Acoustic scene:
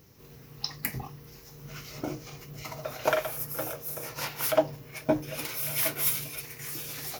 kitchen